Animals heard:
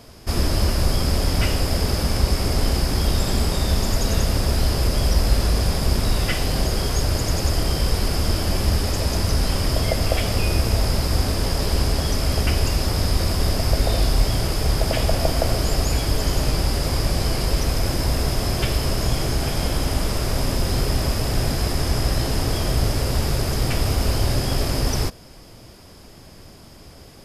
Black-capped Chickadee, Common Grackle